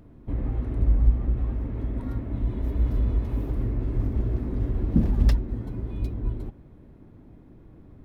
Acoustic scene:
car